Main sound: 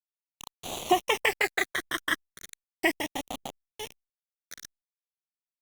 laughter